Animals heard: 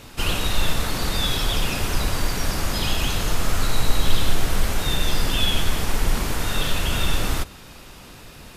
Blue Jay, Red-eyed Vireo, Winter Wren